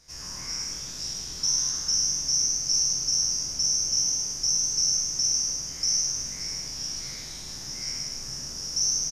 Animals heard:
Black-faced Antthrush, Dusky-capped Greenlet, Gray Antbird, Thrush-like Wren